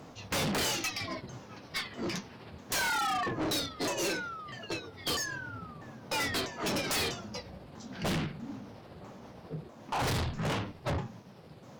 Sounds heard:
cutlery dishes, wardrobe drawer open close, window open close